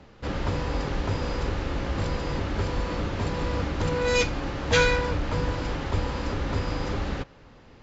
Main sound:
slide rail